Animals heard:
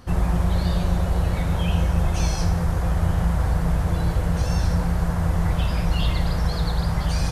Common Yellowthroat, Gray Catbird